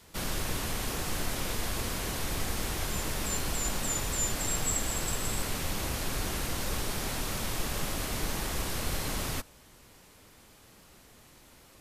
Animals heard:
Golden-crowned Kinglet, Mountain Chickadee, White-headed Woodpecker